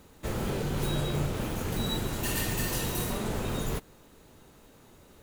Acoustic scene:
subway station